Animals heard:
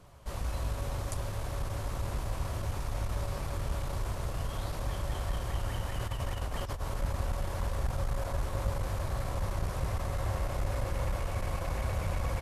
Northern Cardinal, unidentified bird